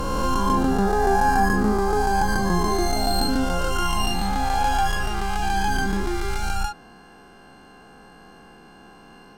trance pulse 140bpm
fast, delay